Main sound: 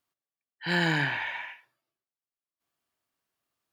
sigh